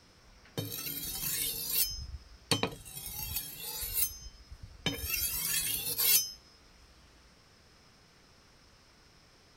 Knife Sharpening Sound
The sharpening of a kitchen knife. Realistic sound for any knife/sword sharpening.